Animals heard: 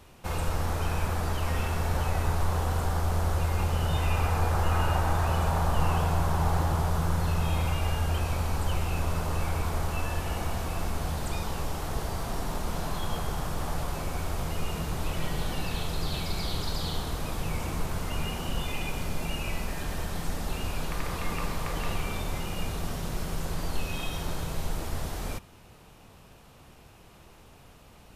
American Robin, Ovenbird, Wood Thrush, Yellow-bellied Sapsucker